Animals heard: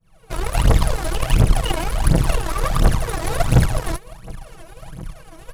Canada Goose